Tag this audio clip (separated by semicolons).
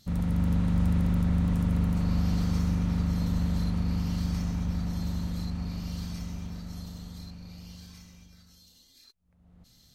wispelberg; belgium